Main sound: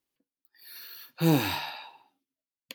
sigh